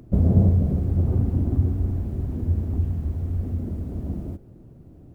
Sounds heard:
thunder, thunderstorm